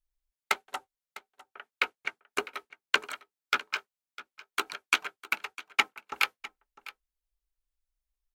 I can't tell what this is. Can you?
Long Version all the buttons put together!
Entire recording of pressing buttons plastic ones in a studio atmosphere with a Zoom H6.
button, button-click, buttons, click, game, plastic, press, push, sfx, sound, switch